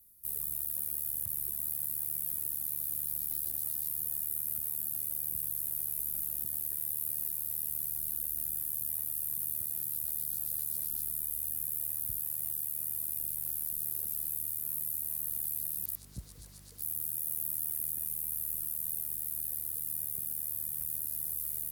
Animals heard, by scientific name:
Roeseliana ambitiosa